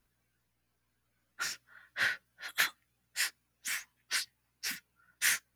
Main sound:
sniff